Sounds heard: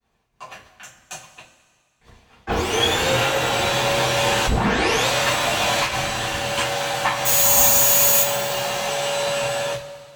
light switch, vacuum cleaner